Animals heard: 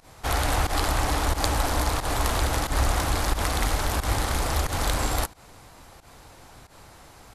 unidentified bird